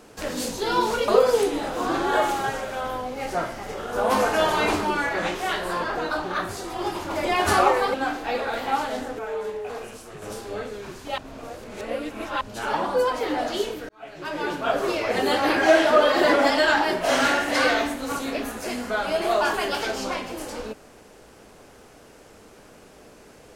crowd int high school hallway tight little boomy crowd light active conversations and lockers end